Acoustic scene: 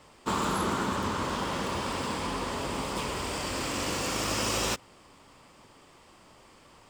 street